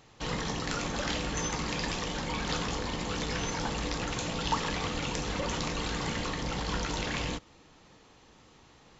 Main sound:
pump